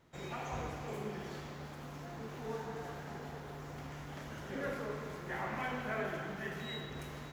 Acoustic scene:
subway station